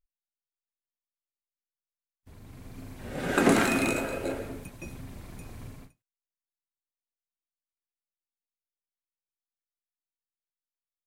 Glass Passing
Glass, Passing